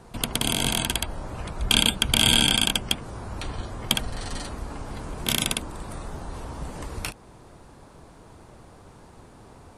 thuja squeaking in wind4
thujas squeaking in the wind and rubbing against a wooden fence not-processed. recorded with a simple Olympus recorder
wind, tree, squeak